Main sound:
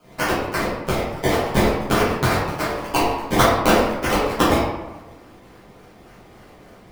footsteps